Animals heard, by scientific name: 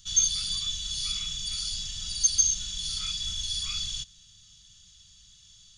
Boana albomarginata